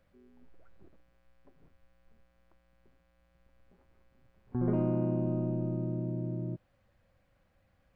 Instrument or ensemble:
electric guitar